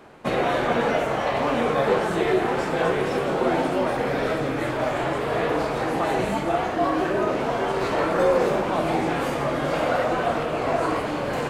crowd int medium restaurant gallery museum theatre lobby active echo
restaurant, gallery, int, medium, theatre, echo, China, crowd, museum, active, lobby